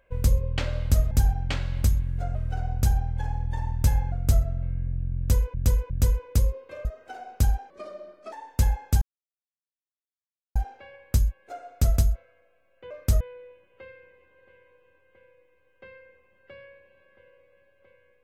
Hip-Hop loop #17
Rap beat loop in which I used piano samples. Created in LMMS.
kick, Hip-Hop, rap, drum, piano, loop, beat, bass, music